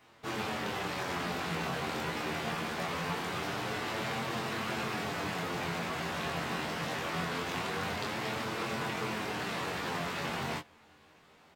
Ambiance Waterfall Small Close Loop Stereo
Waterfall - Small Size - Close Recording (loop)
Gear : Sony PCM D100
field-recording, water, loop, relaxing, pcmd100, ambiant, nature, recording, clean, flow, stream, sony, watefall, close, creek, ambient